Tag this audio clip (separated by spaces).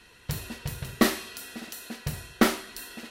16 drum